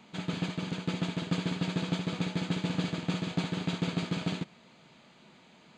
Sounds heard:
snare drum, drum, percussion, musical instrument, music